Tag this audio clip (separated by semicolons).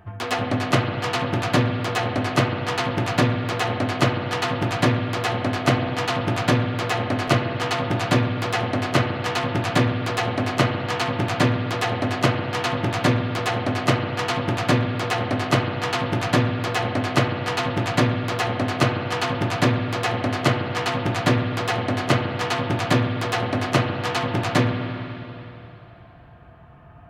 Foundation; Doll; Indian; Tabla; Drums; Kalsi; Percussion; Bhangra; Drumming; Dohl